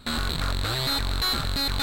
FLoWerS 130bpm Oddity Loop 001
High resonance experiment with TS-404. This is a somewhat average techno-ish loop. Pretty simple. Only minor editing in Audacity (ie. normalize, remove noise, compress).
techno, trance, electro, resonance, loop, experimental, dance